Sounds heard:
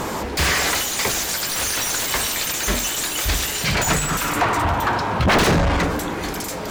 door open close, footsteps, keychain